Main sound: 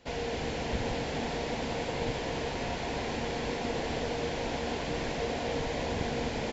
fan